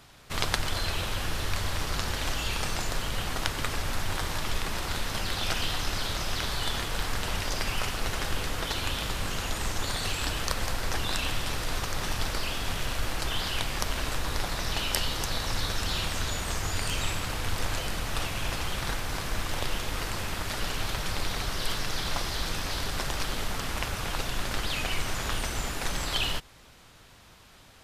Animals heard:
Blackburnian Warbler, Ovenbird, Red-eyed Vireo